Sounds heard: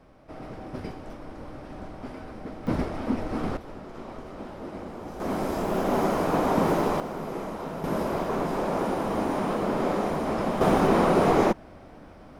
subway and metro and underground, rail transport, vehicle